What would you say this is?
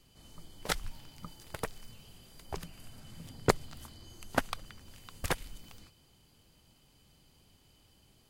Footsteps in Nature
Feet, steps, foot, shoe, walking, running, footsteps, walk, leaves, step, horse, nature